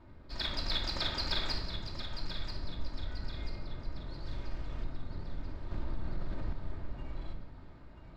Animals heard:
Eastern Wood pewee, Ovenbird, Pine Warbler, Wood Thrush